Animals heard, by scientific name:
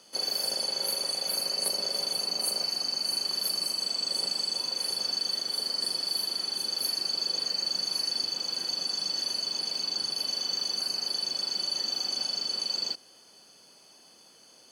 Mecopoda elongata